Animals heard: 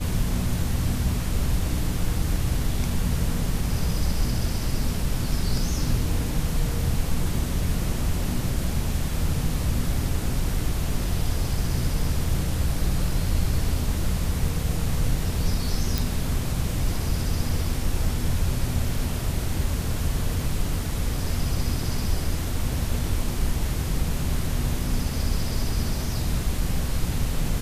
Dark-eyed Junco, Magnolia Warbler, Yellow-rumped Warbler